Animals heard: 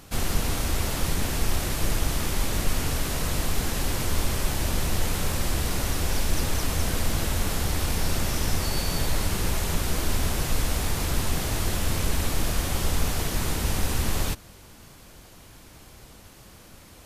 Black-throated Green Warbler, Blackburnian Warbler